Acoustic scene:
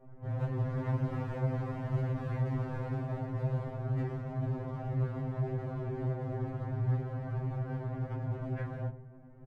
bus